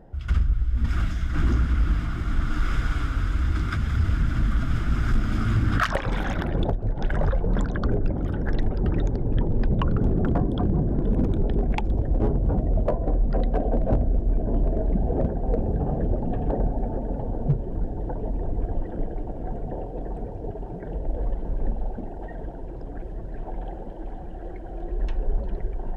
A quite epic sound of drowning or diving, when a helicopter replica submerges under water.
underwater, diver, undersea, aquatic, liquid, submerging, swimming, ship, sea, diving, water, swimmer, navy